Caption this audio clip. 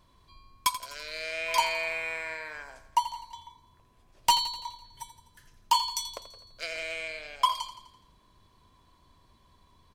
Sound of a cow with bell made with a cow sound toy and agogo bells.